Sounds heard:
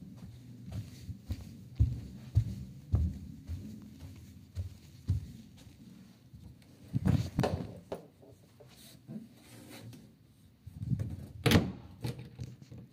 door open close, footsteps, wardrobe drawer open close